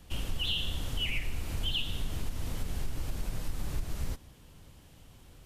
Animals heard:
Scarlet Tanager